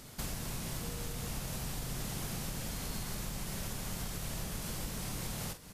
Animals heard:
Black-throated Green Warbler, Mourning Dove